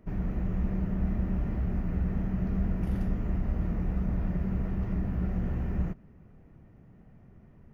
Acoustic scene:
bus